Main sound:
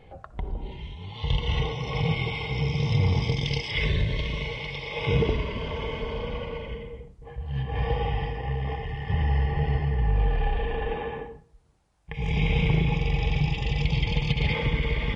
snoring